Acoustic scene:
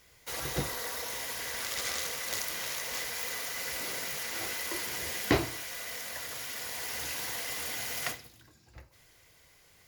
kitchen